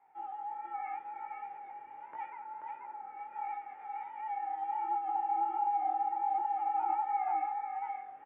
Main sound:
mosquito